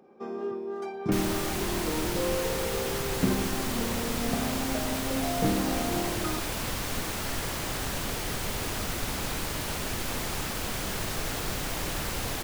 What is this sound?
‘Dry Grassland’ - music loop
I created this short mp4 loop on GarageBand. It has a slow plodding rhythm and an ethnic vibe. Although it has a start and finish it plays well as a loop.